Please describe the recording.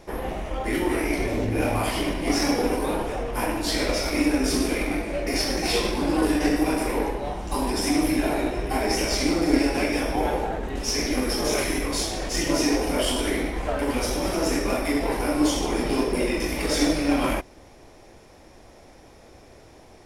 MachuPichu Station
The train station in Machu Picchu with an announcement and a traditional performer playing.
-Sputnik
Machu, Picchu, Performer, Train, Station, Announcement